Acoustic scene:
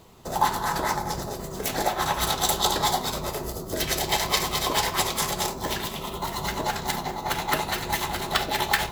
restroom